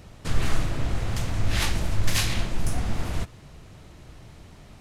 Bakery Shop (1) in Vienna, Austria
Inside a bakery shop in Vienna, Austria. Voices, Ambience. XY recording with Tascam DAT 1998, Vienna, Austria
Shop, Ambience, People, Atmosphere, Bakery, Voices, Austria, Vienna, XY-Stereo